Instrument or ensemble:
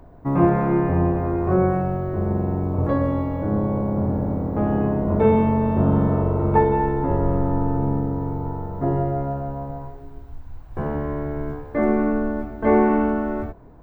solo piano